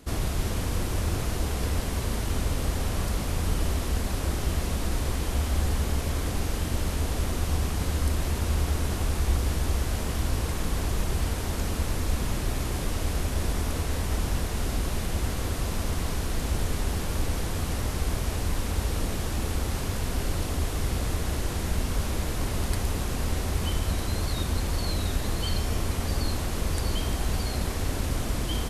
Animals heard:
Killdeer